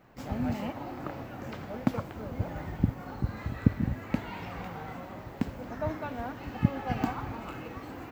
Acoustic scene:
park